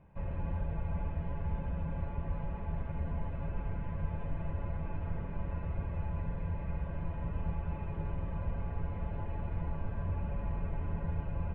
A dark, ominous drone.